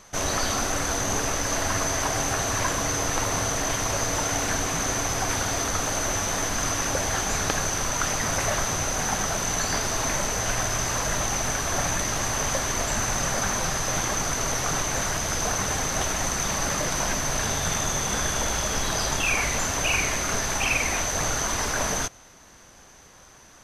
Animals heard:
Boat-billed Flycatcher